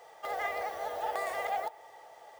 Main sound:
mosquito